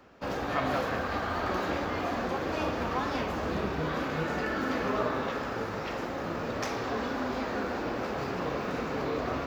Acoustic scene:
crowded indoor